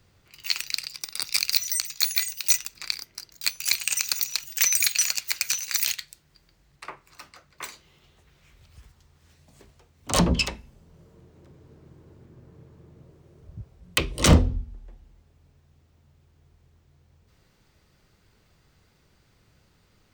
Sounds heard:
door open close, keychain